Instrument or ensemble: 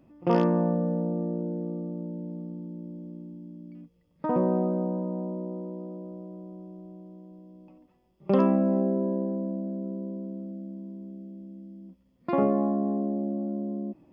electric guitar